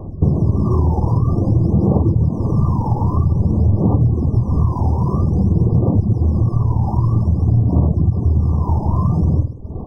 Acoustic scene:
subway station